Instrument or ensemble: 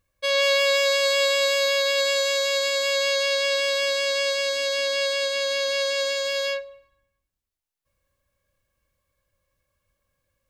violin